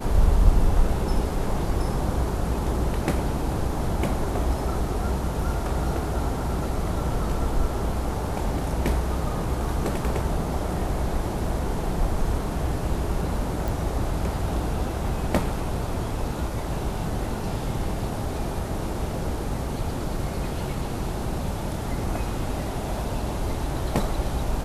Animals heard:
Canada Goose, Red-winged Blackbird